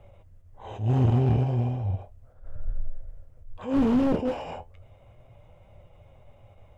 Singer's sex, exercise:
male, long tones